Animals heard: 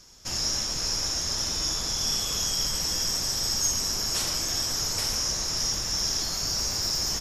Chestnut-winged Foliage-gleaner